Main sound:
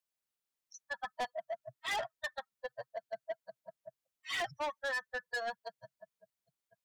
laughter